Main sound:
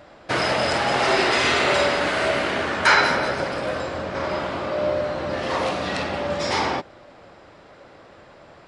jackhammer